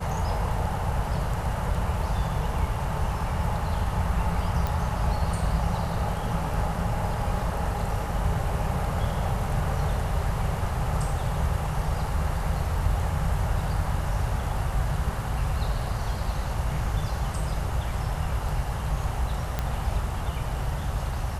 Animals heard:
Gray Catbird, Ovenbird, unidentified bird